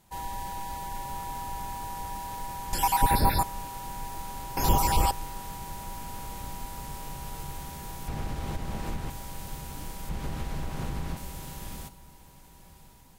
Punch to music triangle.
Recorder: Tascam DR-40.
External mics.
Date: 2014-10-26.
musical, punch, triangle